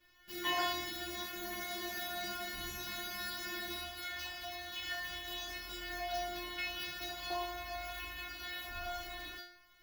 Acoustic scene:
restroom